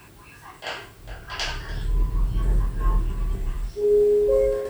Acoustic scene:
elevator